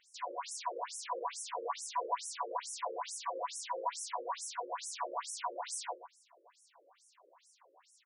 Denver Millennium Bridge 03
Contact mic recording of the Millennium Bridge in Denver, CO, USA, from the lower southeast stay third from the pylon. Recorded February 21, 2011 using a Sony PCM-D50 recorder with Schertler DYN-E-SET wired mic.
contact-mic, Millennium-Bridge, normalized, construction-noise, contact, Sony, mic, Colorado, Denver, bridge, Schertler, DYN-E-SET, wikiGong, PCM-D50, contact-microphone, field-recording, construction